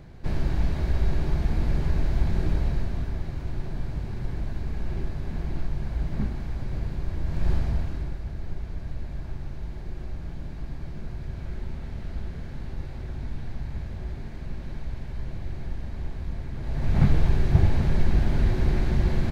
double-decker train passenger wiesel austria interior 01
An interior recording inside an austrian double-decker passenger train ("Wiesel").
Recorded with the Sony PCM-D100.
background-sound, wagon, ambient, inside, passenger, atmos, double-decker, pcm-d100, atmosphere, atmo, soundscape, austria, oebb, field-recording, railway, interior, ambience, travel, passenger-wagon, sony, wiesel, train